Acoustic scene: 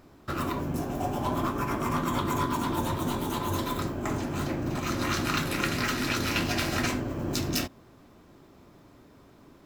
restroom